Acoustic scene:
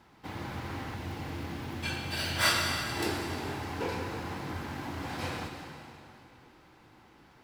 restaurant